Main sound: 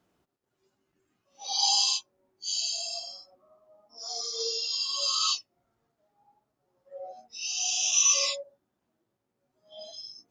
sniff